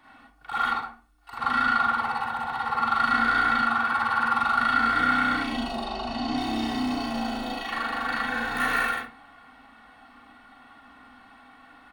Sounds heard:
mechanisms